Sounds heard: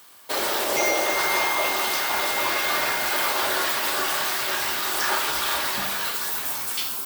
phone ringing, running water, toilet flushing